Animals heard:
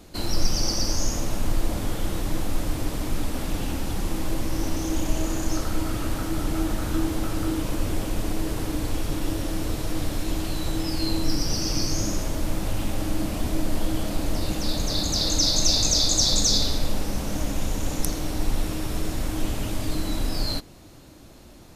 Black-throated Blue Warbler, Northern Parula, Ovenbird, Red-eyed Vireo, Yellow-bellied Sapsucker